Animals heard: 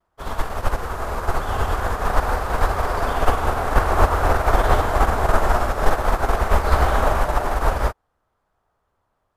Red-eyed Vireo